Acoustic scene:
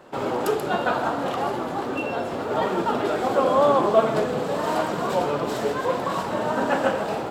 crowded indoor